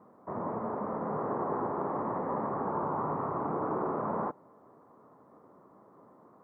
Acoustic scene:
street